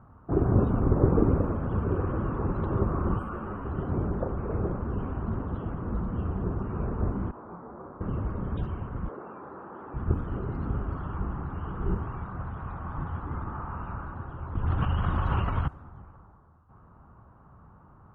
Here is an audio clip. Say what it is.
Thunder and Birds 02
Thunderstorm nearing, with evening birdsong
recordingthunder, birdsong, field